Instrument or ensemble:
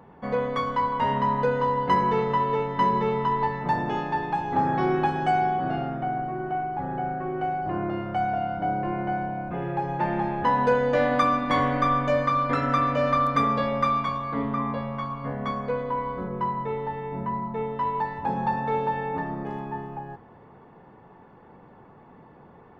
solo piano